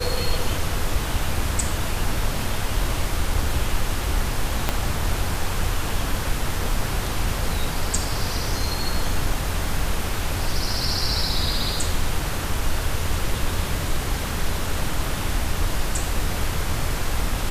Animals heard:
Black-throated Green Warbler, Eastern Chipmunk, Pileated Woodpecker, Pine Warbler